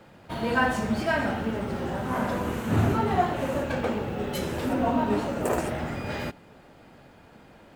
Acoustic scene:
restaurant